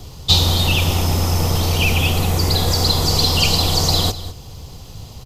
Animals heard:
Ovenbird, Red-eyed Vireo